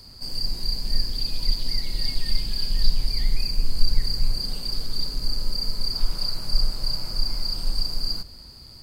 Singing Birds 1 (Kouri Forest - Salonika) 22.05.12 18:10
Afternoon songs from little birds in the forest of Kouri near Asvestochori village Thessaloniki, Greece.
Bad time, the noise of a passing car. I use Adobe Audition CS 5.5 for better results. Recording Device: ZOOM Handy Recorder H2.
Kouri, Rellax, Environment, Forest, Birds, Vehical